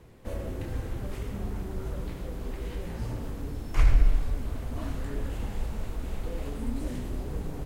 -134 OLOMUC calm university square doors strange gate Olomuc
Recording from a university square at Olomuc.
gate, talks